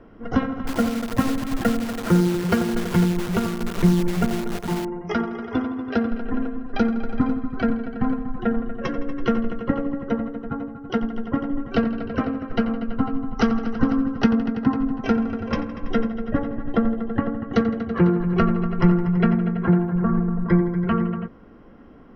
lacky box 1
Recorded from a little 'lacky box' I made from a cardboard box and a few elastic bands.
elastic, home-made, riff, toys